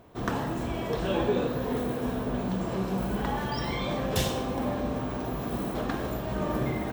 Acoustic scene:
cafe